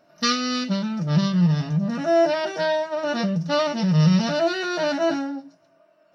Sonido de saxofón tocado dentro de una habitación.
El sonido está generado a partir de un sonido limpio de saxofón convolucionado con la respuesta impulsional de una habitación particular.